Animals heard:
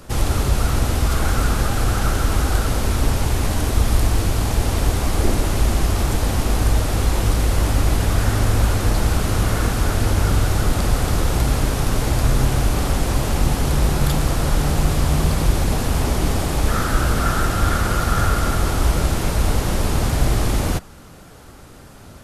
American Crow